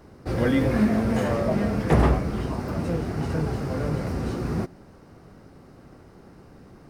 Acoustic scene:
subway